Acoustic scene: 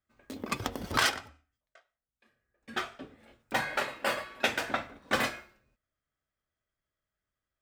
kitchen